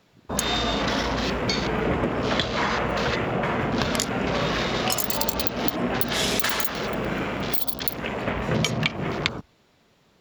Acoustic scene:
restaurant